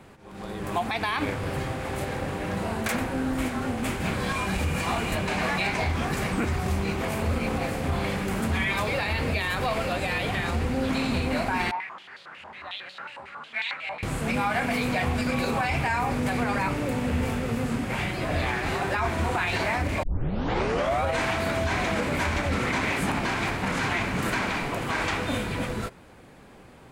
SEA 11 Vietnam, Ho Chi Minh City, Street atmo at Street restaurant (binaural)
Street ambience in a street restaurant in Ho Chi Minh City / Vietnam,
Vietnamese voices, music from loudspeakers, traffic, construction site in the background,
Date / Time: 2017, Jan. 08 / 20h16m